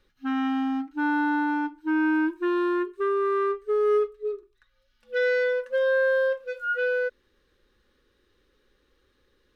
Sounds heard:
wind instrument and woodwind instrument, musical instrument, music